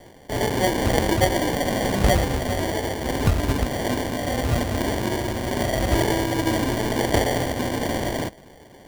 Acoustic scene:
crowded indoor